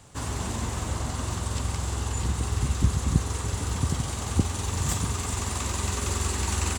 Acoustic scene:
street